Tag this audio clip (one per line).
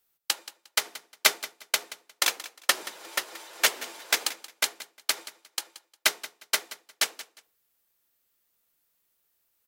digital
loop
lofi
hihat
patterns
hi-hat
hat